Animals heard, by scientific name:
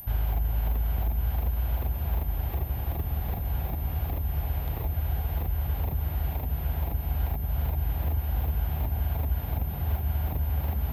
Platycleis albopunctata